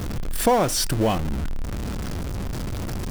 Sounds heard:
male speech and man speaking, speech, human voice